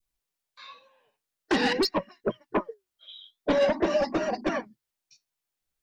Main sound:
cough